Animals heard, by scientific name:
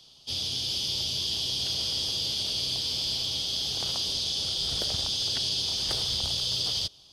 Psaltoda plaga